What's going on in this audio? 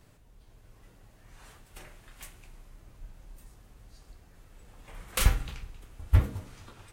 sheet metal pieces drag on workshop floor various3
drag, floor, metal, pieces, sheet, various, workshop